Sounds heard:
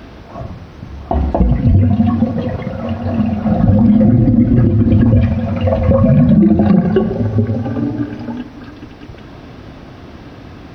sink (filling or washing), domestic sounds and home sounds